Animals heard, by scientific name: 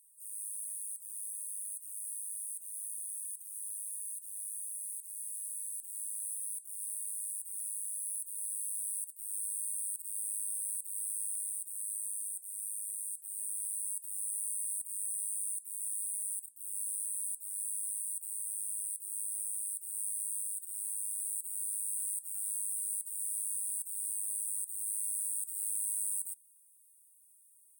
Neoconocephalus triops